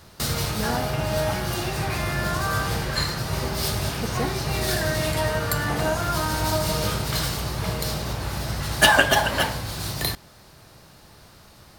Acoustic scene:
restaurant